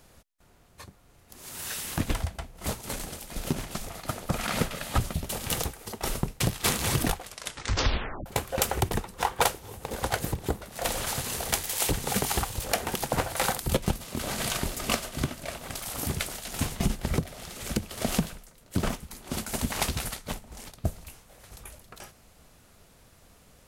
Find something in box
Recording By Zoom H5. MS miking
found something in a paper box